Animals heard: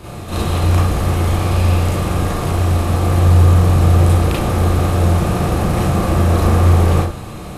American Robin